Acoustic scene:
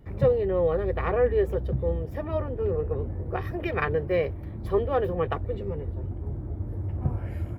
car